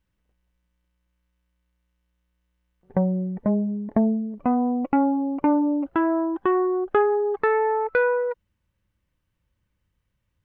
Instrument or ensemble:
electric guitar